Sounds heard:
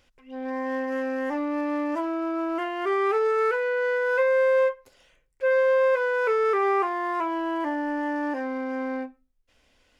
wind instrument and woodwind instrument, musical instrument, music